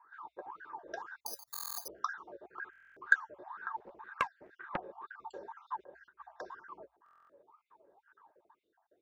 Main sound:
valve